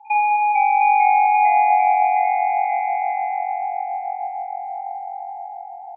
Small vietnamese sound bowl. Lots of beating waves and gritty sound in the tail.